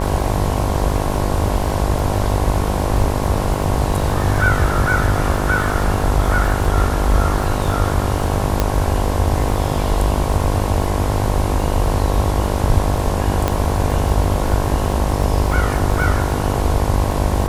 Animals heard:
American Crow